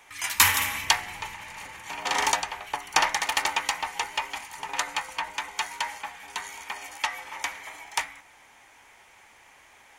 chain link fence abuse
recordings of a grand piano, undergoing abuse with dry ice on the strings
torture, dry, screech, ice, abuse, piano, scratch